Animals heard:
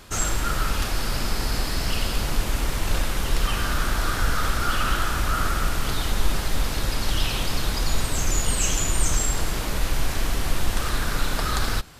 American Crow, Blackburnian Warbler, Ovenbird, Pine Warbler, Red-eyed Vireo